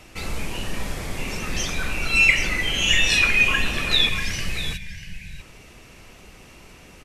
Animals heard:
Iiwi